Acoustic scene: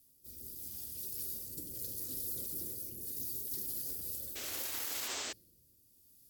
kitchen